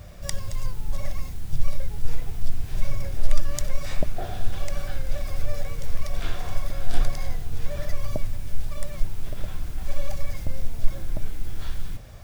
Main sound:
mosquito